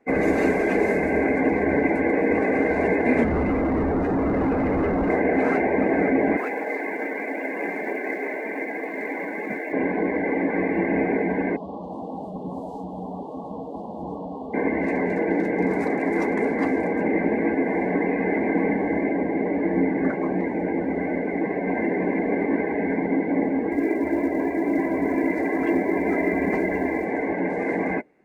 Train Sounds From a Sleeper Cabin on the Trans-Mongolian Railway
Loud, clunky railway noises heard within a small sleeper cabin on the world-famous Trans-Mongolian / Trans-Siberian Railway, chugging through Perm, a city and the administrative centre of Perm Krai, Russia, located on the banks of the Kama River in the European part of Russia near the Ural Mountains.
Recorded with a SONY ICD-UX560F
transport, vibrations, rail, rail-way, train, rail-travel, russian, travel, riding, old-train, railway, trans-siberian, rail-road, sleeper, mongolian, passenger-train, russia, chinese, mongolia, international-travel, china, adventure